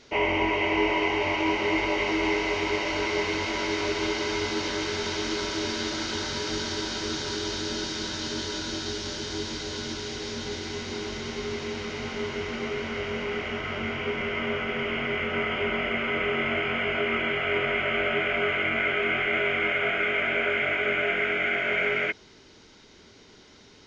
Low, metalic drone in F# made by time-stretching some voice sample ran through vocoder (using Paul's Extreme Sound Stretch). It has some digeridoo timbre, but just a little bit :) Enjoy.
ambient, drone, extreme, soundstretch, paulstretch, sound-design, digital, metal, vocoder, metalic, digeridoo